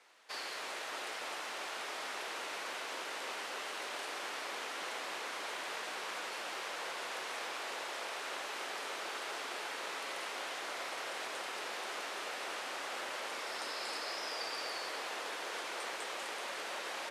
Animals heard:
Orange-crowned Warbler